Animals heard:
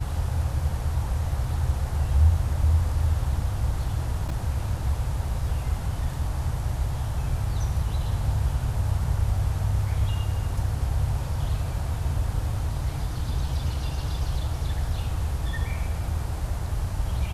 Gray Catbird, Ovenbird